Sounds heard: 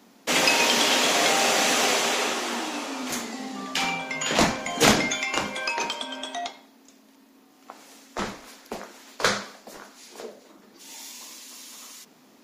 footsteps, phone ringing, running water, vacuum cleaner